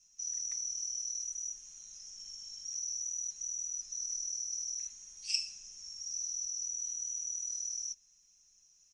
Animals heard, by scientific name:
Dendropsophus minutus